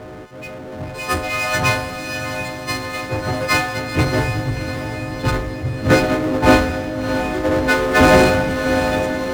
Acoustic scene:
kitchen